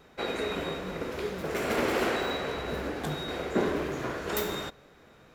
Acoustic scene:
subway station